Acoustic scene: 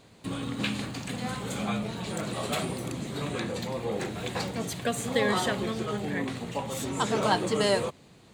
crowded indoor